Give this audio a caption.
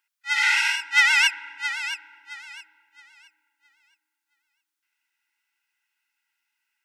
dub siren 5 1
A ghostly effect, sounds very familiar but i cant recall exactly where ive heard a sound like this before... ?